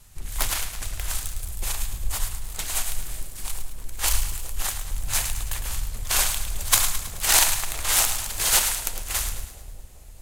FX Footsteps Leaves 01
walk, footstep, foot, footsteps, step, feet, foley, shoe, walking, steps